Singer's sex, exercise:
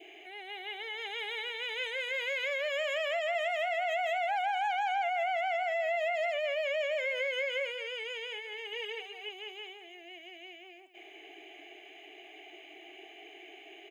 female, scales